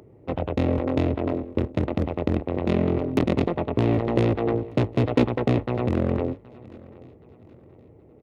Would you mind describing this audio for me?
(F) 150bpm fat pulsed distorded bass beat loop.